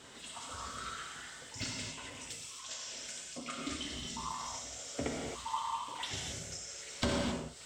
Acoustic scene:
kitchen